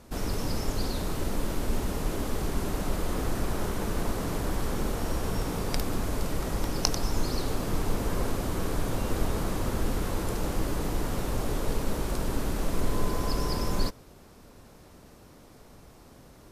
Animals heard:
Black-throated Green Warbler, Magnolia Warbler